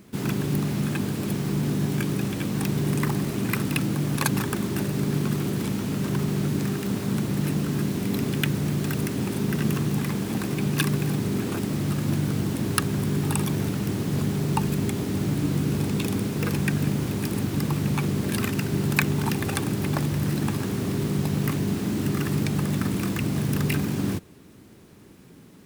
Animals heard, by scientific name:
Steropleurus brunnerii